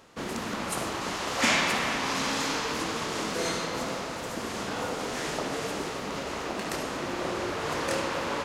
train station hall - Bahnhofshalle
train station hall incoming passengers
bahnhofshalle, hall, train